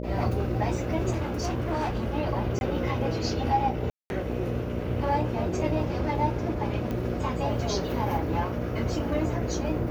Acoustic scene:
subway